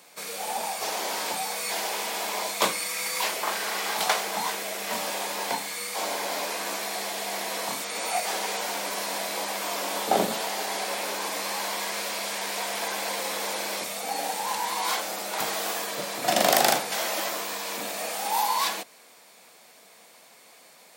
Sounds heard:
vacuum cleaner